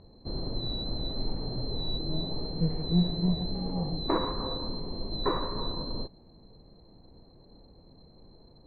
Even lower pitch mosquito sound
This is a version of the sound that (if you're over 25) you CAN hear. It's called Mosquito. They've been using it as a silent deterrent in the UK to clear streets of teenagers... Hmmmm. Makes you wonder. Not a great sound sample, but horrible to listen to and a reminder to us all of the power of sound. And the invisibility of it. kj
teenager, mosquito